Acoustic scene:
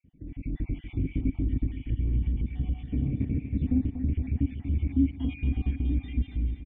bus